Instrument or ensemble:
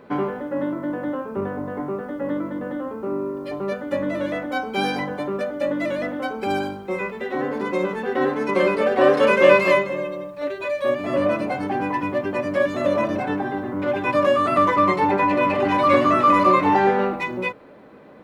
accompanied violin